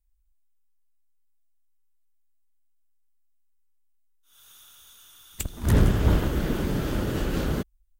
A flamethrower is used three times.
flame-thrower, flame, AudioDramaHub, burn, flames, fire, flamethrower, burning